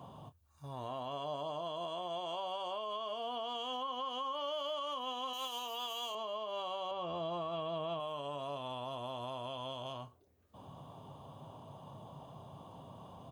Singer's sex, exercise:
male, scales